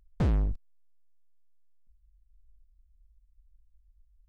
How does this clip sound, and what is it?
Hardcore Bass 4
Powerfull bass. Enjoy!
trance, hardcore, bass, party, gabber